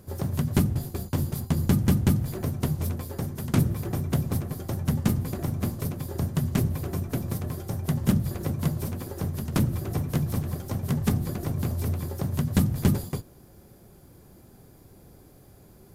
16 different drum sounds together as one. Recorded in FL Studio 9 with SampleTank XL and the World Groove's expansion. Each sound consists of sliced sounds, and a MIDI file to play the slices. You can also play the entire MIDI file to trigger the slices. The sound can then be synced to the host tempo. Sounds complex, but it works.